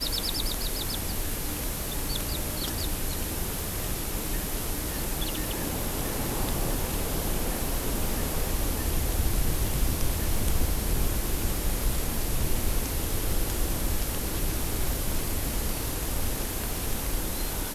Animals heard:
Common Waxbill, Erckel's Francolin